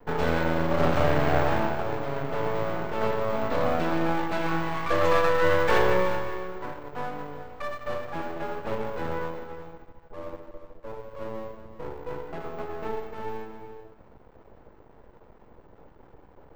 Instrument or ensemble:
solo piano